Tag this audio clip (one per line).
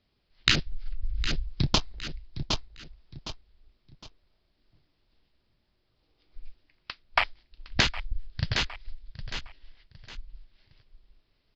tearing
ripping
fabric